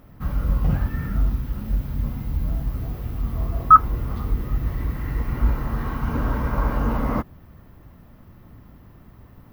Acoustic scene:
residential area